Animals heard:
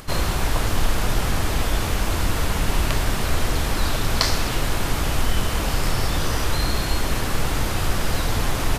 Black-throated Green Warbler